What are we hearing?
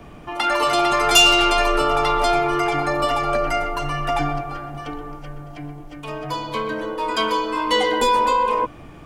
A little creepy ambiance bed I made for a DnD game, this is a moon guitar gently plucking around a d minor scale, with a few harmonic exceptions here and there!
background, minor, ambience, creepy